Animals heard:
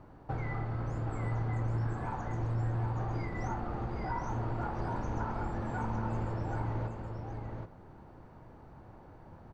Chestnut-capped Brushfinch, Yellow-backed Oriole